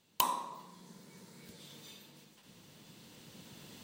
WC impulse 1
convolution, reverb, impulse, ir, toilet, tiled